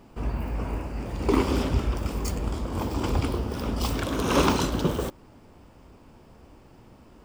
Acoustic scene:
residential area